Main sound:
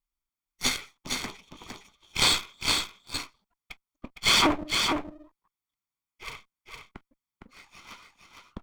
sniff